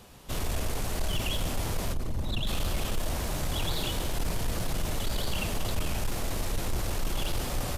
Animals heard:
Red-eyed Vireo